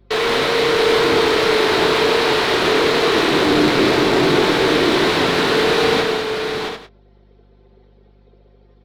Thunder Rain Siren.L
Summer storm. Thunder, rain, and tornado siren. Midwest, USA. Zoom H4n, Rycote Windjammer